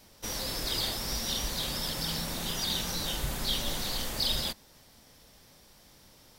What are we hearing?
The dawn chorus as I recorded it on the 1st of May 2009 outside my parent's house. This is one of my few stereo recordings. I used to have a minidisc recorder with a cheep condenser microphone back then. I bought these cheep microphones from the UK. It was something like 20 pounds each. The sound quality was very decent for its price. I should buy a few to bring with me in Cyprus when I returned back. A typical dawn chorus for a Cypriot village near the capital with house sparrows, collared doves, swifts, gold finches etc.